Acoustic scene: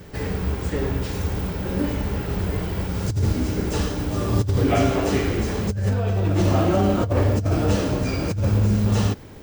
cafe